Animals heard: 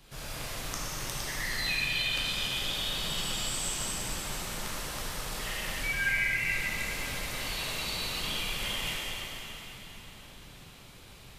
Bay-breasted Warbler, Black-throated Blue Warbler, Veery, Wood Thrush, Yellow-rumped Warbler